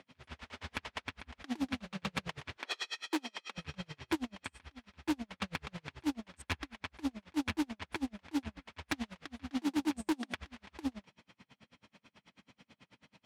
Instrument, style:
drum kit, rock